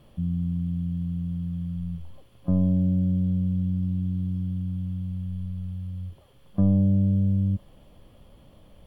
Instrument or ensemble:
electric guitar